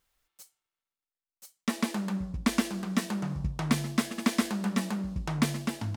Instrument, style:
drum kit, rock